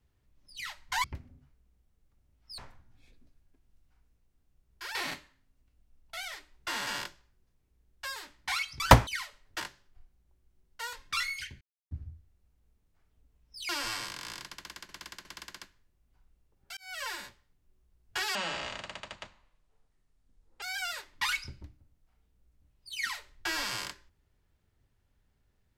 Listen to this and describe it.
cupboard door wood open close creak fast and slow many
close, slow, creak, cupboard, door, wood, open, fast